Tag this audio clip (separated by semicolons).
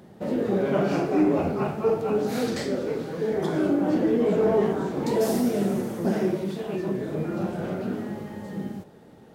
conversation; rhubarb; voices; walla